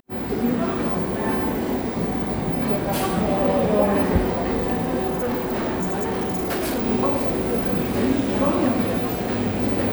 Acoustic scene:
cafe